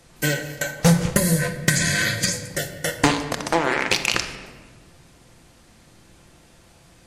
massive mumbling fart
snore, weird, gas, space, car, aliens, ship, flatulation, beat, race, laser, flatulence, computer, frog, noise, poot, fart